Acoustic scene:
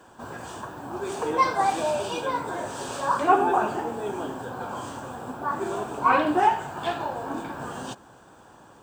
residential area